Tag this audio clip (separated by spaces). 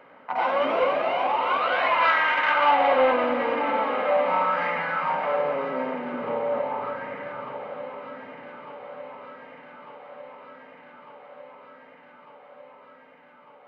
Ambient Drone Fx Guitar